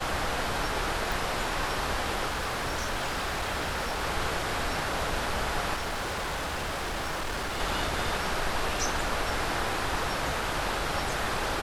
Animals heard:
Rufous-capped Warbler